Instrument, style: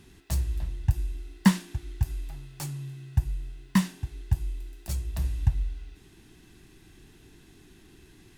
drum kit, soul